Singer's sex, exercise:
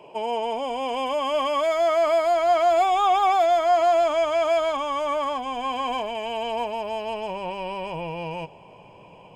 male, scales